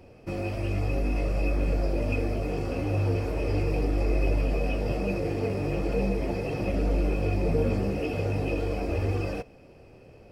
fridge-and-some-bg-after-chorus
Fridge engine sound in a not-so-quiet place. Recorded by Nokia 700 phone; chorus fx after all.
horror, lo-fi, refrigerator, fridge